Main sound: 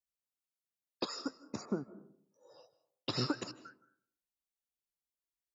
cough